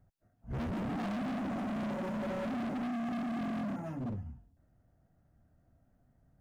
A sound of a monster or demon roaring at the top of its lungs.